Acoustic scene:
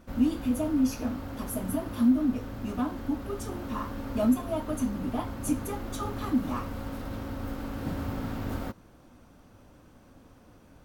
bus